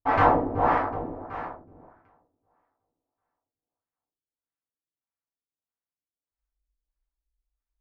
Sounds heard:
clapping, hands